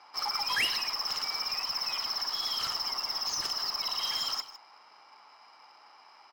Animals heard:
Klaas's Cuckoo